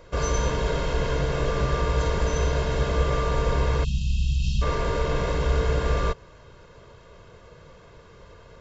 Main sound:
fan